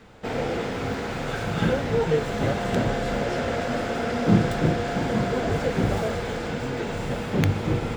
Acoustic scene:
subway